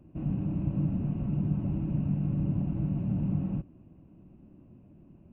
Kettle Boiling Contact Mic Recording 1 (Geofon)
Recording of a kettle boiling. Recorded with a LOM Geofon contact microphone into a Sony PCM-A10.
kitchen, ambience